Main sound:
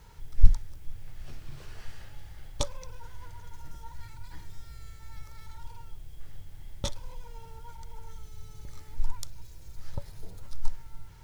mosquito